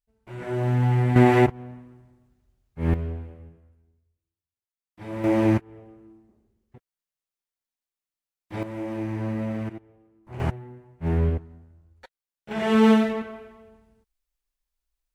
These are string samples used in the ccMixter track, Corrina (Film Noir Mix)